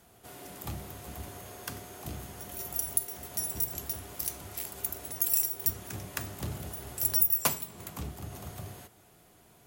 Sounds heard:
keyboard typing, keychain, vacuum cleaner